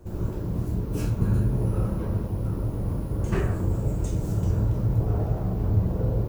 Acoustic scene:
elevator